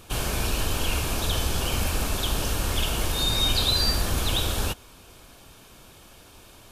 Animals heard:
Black-headed Grosbeak, Hermit Thrush